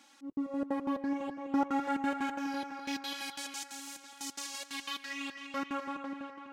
6 ca dnb layers
These are 175 bpm synth layers background music could be brought forward in your mix and used as a synth lead could be used with drum and bass.
techno, electronic, dance, drum, trance, fx, atmosphere, loop, music, layers, electro, rave, sound, house, club, beat, synth, bass, effect